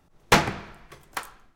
Grabación del sonido de cerrar una taquilla del campus Upf-poblenou. Grabado con zoom H2 y editado con Audacity.
Recording of the sound of a locker in Upf-Poblenou Campus. Recorded with Zoom H2 and edited with Audacity.